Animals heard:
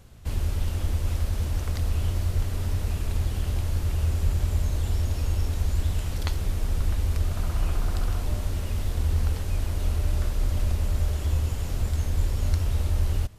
Black-and-white Warbler, Downy Woodpecker, Red-eyed Vireo